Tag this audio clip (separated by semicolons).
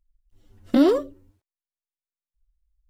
Voice; Woman; Foley